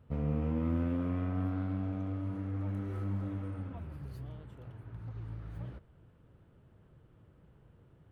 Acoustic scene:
street